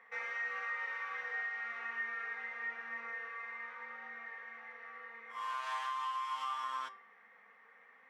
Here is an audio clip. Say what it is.
Time-Stretched Electric Guitar 5
An emulation of an electric guitar, synthesized in u-he's modular synthesizer Zebra, recorded live to disk and edited and time-stretched in BIAS Peak.
blues, electric, guitar, metal, psychedelic, rock, synthesized, time-stretched, Zebra